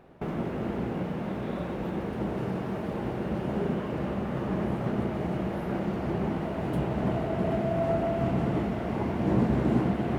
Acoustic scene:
subway